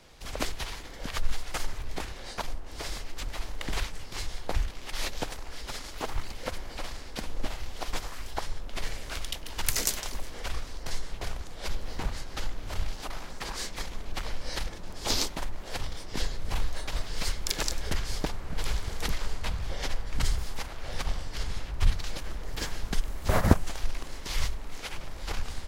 running forest snow
Jogging through a snowy forest at night. First half is on a path, the second half off path and uphill through the trees. Recorded with Zoom H2.
running, footsteps, snow, forest, jogging, field-recording, breath